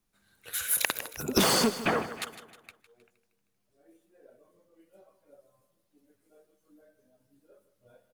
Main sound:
cough